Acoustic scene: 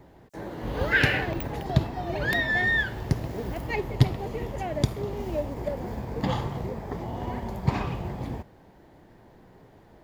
park